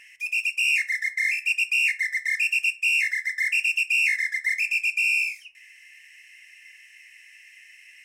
Different rhythmic patterns made by a samba whistle. Vivanco EM35, Marantz PMD 671, low frequences filtered.
pattern, percussion, rhythm, samba, whistle